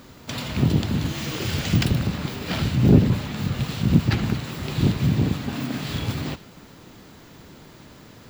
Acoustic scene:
residential area